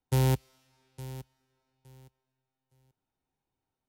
Saw sample delayed and reverbed.
saw, short, reverb, delay